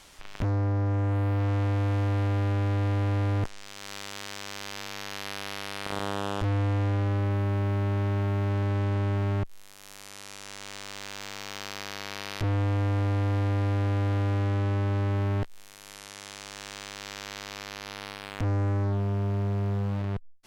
EM magnetic valve01
electromagnetic scan of a magnetic valve opening and closing. sounds a lot like synthesized sound.
electromagnetc, electronic, pulse, scan, synthesizer, valve